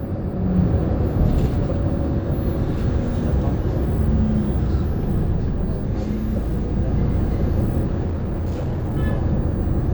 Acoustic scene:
bus